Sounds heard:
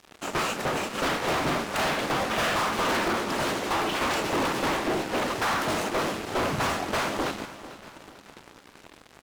run